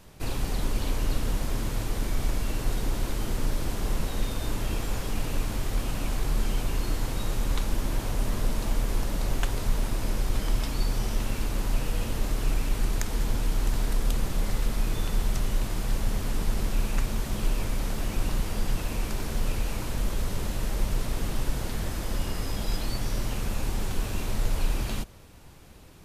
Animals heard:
American Robin, Black-capped Chickadee, Black-throated Green Warbler, Hermit Thrush, Ovenbird